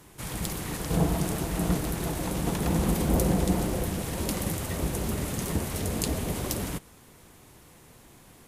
Long Rumbling Thunder
A thunderstorm with some soft rain and a lengthy rumbling thunder about half-way through- the type of thunder that will rattle everything in your house.
If you feel like saying "thanks" by sending a few dollars my way you can definitely do that!
ambiance, ambience, ambient, atmosphere, authentic, field-recording, h4n, lightning, long-thunder, nature, rain, rainstorm, rolling-thunder, rumble, soft-rain, storm, strike, thunder, thunder-storm, thunderstorm, weather, wind